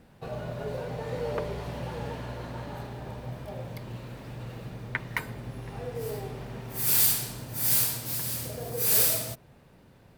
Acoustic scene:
restaurant